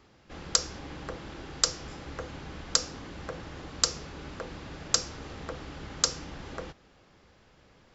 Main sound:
valve